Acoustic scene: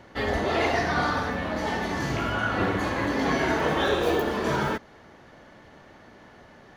crowded indoor